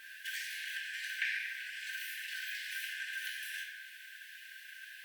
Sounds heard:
door open close